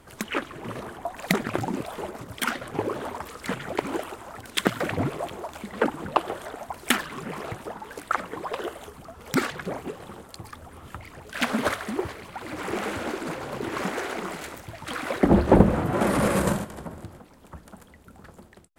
Kajakki, melonta, kanootti / Canoeing, a plastic canoe, kayak, paddling on a calm lake, going ashore at the end
Muovinen kajakki. Melomista tyynessä vedessä järvellä. Lopussa jarrutus ja kajakki lipuu rantaan.
Paikka/Place: Suomi / Finland / Vihti, Hiidenvesi
Aika/Date: 02.08.2001
Finland, Kanootit, Field-Recording, Yleisradio, Suomi, Yle, Soundfx, Veneily, Tehosteet, Vesiliikenne, Finnish-Broadcasting-Company, Boating